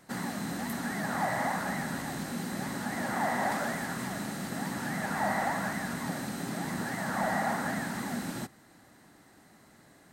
Close-up stereo recording of the noise my vacuum cleaner (iRobot Roomba 660) makes while charging battery. Primo EM172 capsules into FEL Microphone Amplifier BMA2, PCM-M10 recorder.